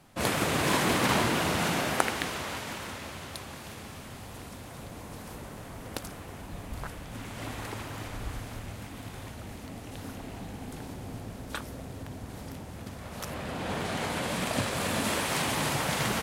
Beach, sand/shells: Walking
Walking on a sand beach, low tide, many small shells underfoot.
Stereo XY-coincident pair @ 44k1Hz.
beach, sand, shells, walking, waves